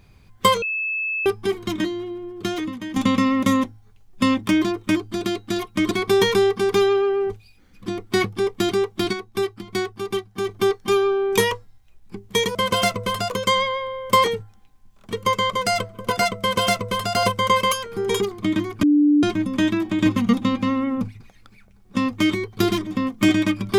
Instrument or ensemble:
acoustic guitar